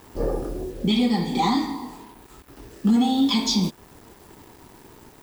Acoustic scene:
elevator